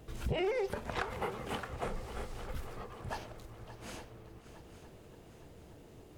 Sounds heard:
dog, domestic animals and pets, animal